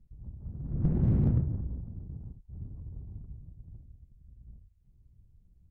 Quite realistic thunder sounds. I've recorded them by blowing into the microphone
Lightning, Loud, Storm, Thunder, Thunderstorm, Weather